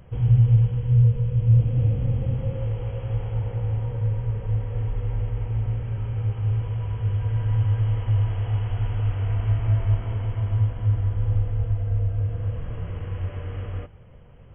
Scary Factory 02
demon, horror, factory, survival-horor, game, creepy, haunted, slender, engine, creak, scary-sounds